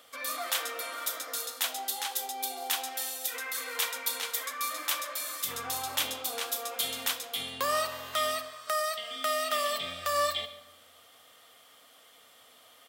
A sound I created in Garage Band I originally intended to use as a podcast intro... I suppose it could also work at the beginning of a pop song or something as well. It includes some synth, guitar, processed vocal sounds, percussion, and a panther growl.